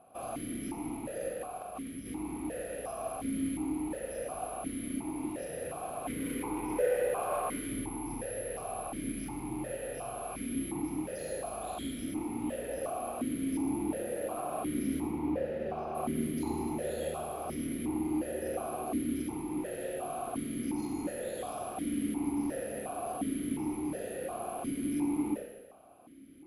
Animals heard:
Rufous-capped Warbler